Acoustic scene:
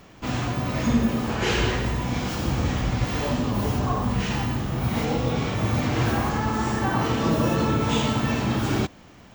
crowded indoor